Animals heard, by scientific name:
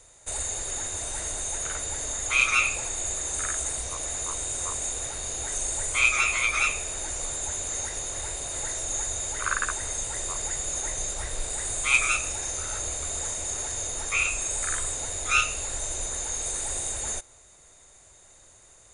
Boana albomarginata, Leptodactylus notoaktites, Phyllomedusa distincta